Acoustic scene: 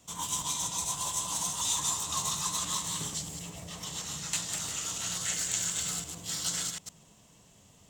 restroom